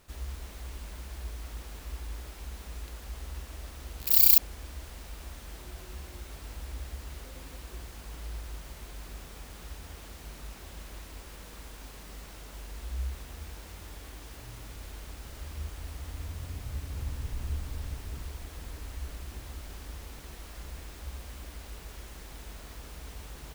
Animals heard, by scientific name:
Rhacocleis annulata